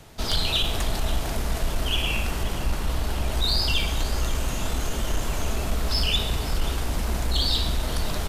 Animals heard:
Black-and-white Warbler, Red-eyed Vireo